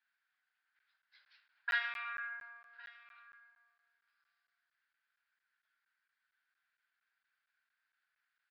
The recording includes isolated notes recorded from the popular Turksih music instrument kanun. All chromatic tones within the range of the instrument is contained.